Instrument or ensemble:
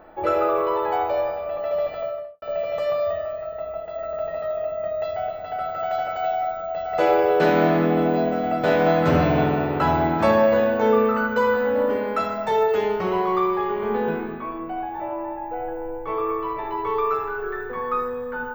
solo piano